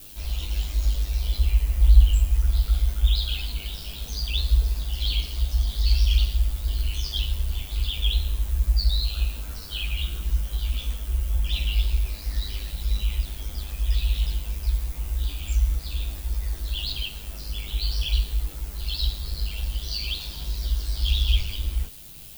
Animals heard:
American Crow, Black-and-white Warbler, Chestnut-sided Warbler, Ovenbird, Red-eyed Vireo